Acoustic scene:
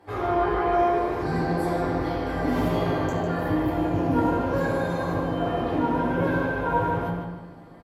crowded indoor